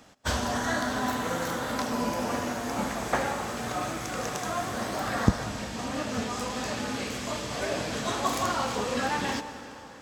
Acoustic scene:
cafe